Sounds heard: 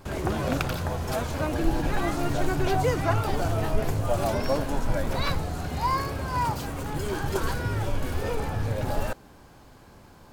conversation, speech, human voice